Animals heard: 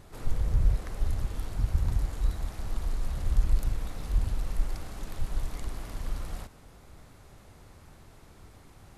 Red-winged Blackbird